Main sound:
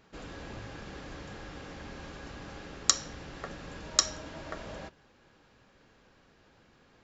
valve